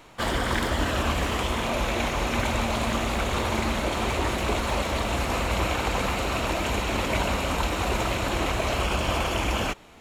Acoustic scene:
park